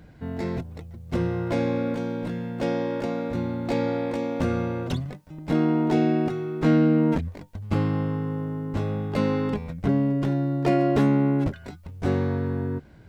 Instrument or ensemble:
acoustic guitar